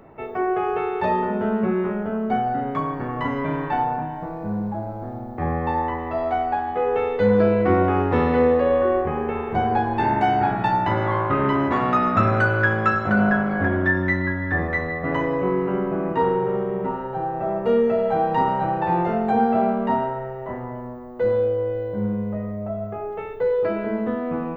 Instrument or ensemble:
solo piano